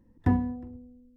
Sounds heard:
bowed string instrument, musical instrument, music